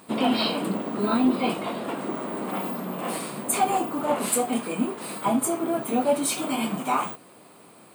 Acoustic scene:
bus